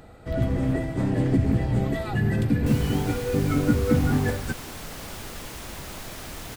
South American musicians playing at The Mound, Edinburgh. Soundman OKM > Sony MD > iRiver H120